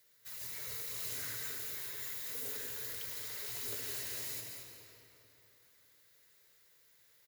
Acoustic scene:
kitchen